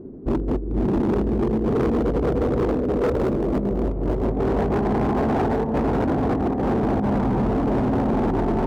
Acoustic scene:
residential area